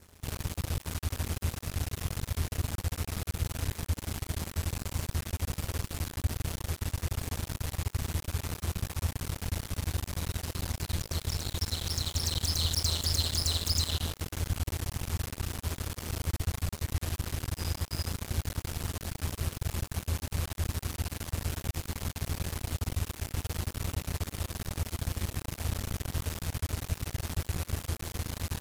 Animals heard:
Black-throated Green Warbler, Golden-crowned Kinglet, Ovenbird